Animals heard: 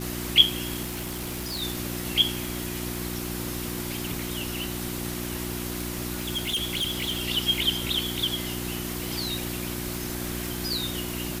Common Bulbul